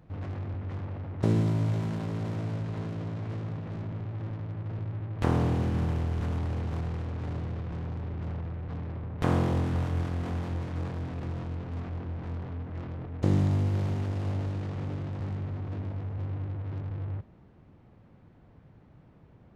bass loop 8400102 120bpm
bass 120bpm loop